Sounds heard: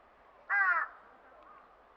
crow, bird, wild animals, animal